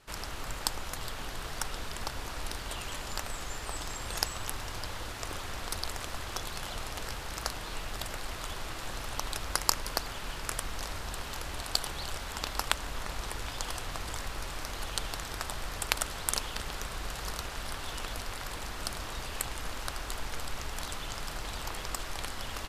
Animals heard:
Blackburnian Warbler